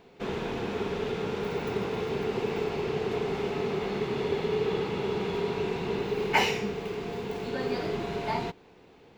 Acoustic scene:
subway